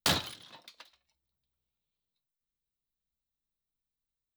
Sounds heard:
shatter, glass